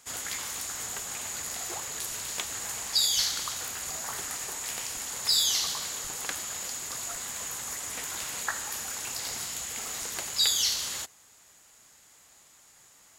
Sound of a cenote after a heavy rain.